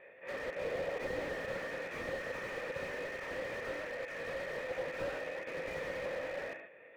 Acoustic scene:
kitchen